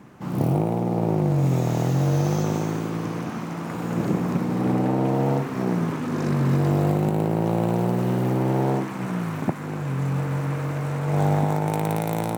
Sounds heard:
traffic noise and roadway noise, motor vehicle (road), vehicle